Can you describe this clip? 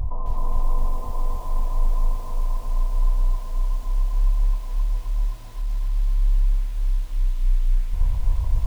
Scene 4 Take 1
It'sa very-a Nice-a. Background FX.